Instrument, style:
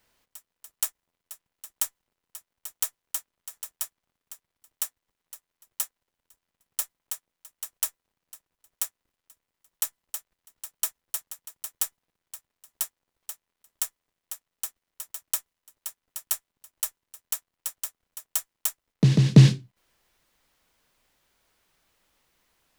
drum kit, jazz